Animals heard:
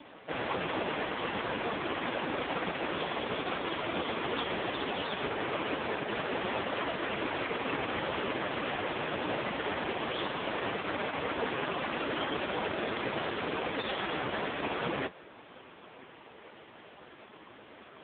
Blue-headed Vireo, Canada Warbler, Ovenbird